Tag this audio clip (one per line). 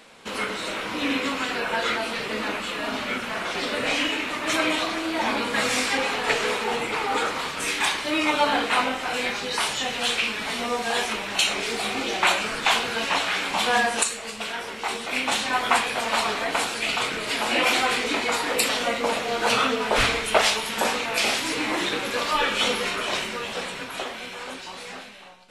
people
field-recording
corridor
poland
hig-heels
steps
voices
court
poznan